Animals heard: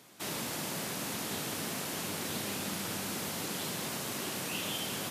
Scarlet Tanager